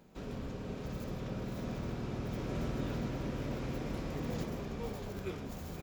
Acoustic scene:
bus